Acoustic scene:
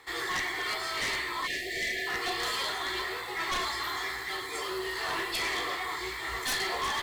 crowded indoor